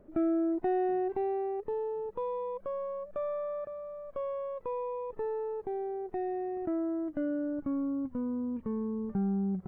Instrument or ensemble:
electric guitar